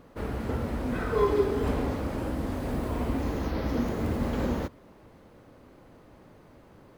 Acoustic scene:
subway station